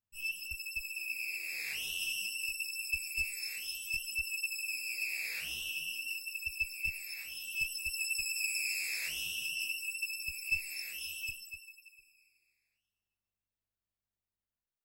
Dirty Phaser - E7
This is a sample from my Q Rack hardware synth. It is part of the "Q multi 008: Dirty Phaser" sample pack. The sound is on the key in the name of the file. A hard lead sound with added harshness using a phaser effect.